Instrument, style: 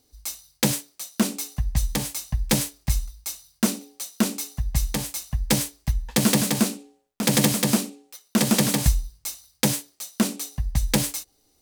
drum kit, funk